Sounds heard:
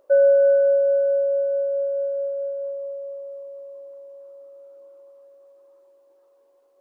chink and clink, glass